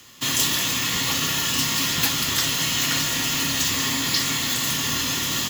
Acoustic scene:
restroom